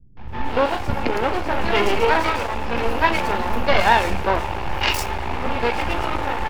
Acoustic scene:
restaurant